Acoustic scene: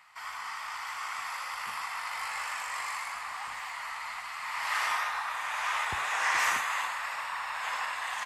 street